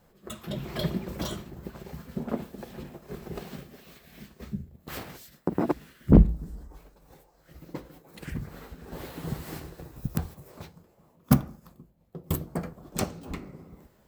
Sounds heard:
door open close